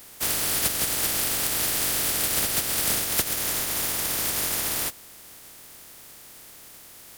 Cooking with oil